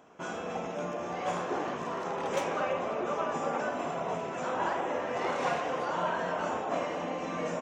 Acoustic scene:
cafe